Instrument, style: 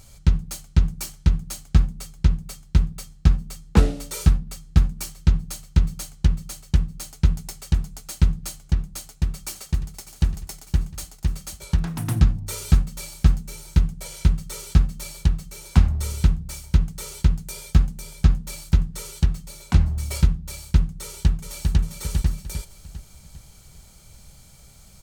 drum kit, dance